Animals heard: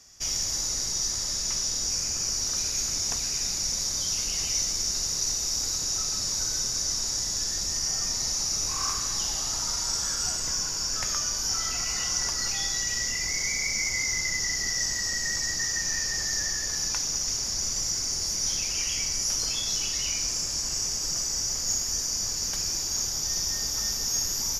Buff-breasted Wren, Buff-throated Saltator, Mealy Parrot, Rufous-fronted Antthrush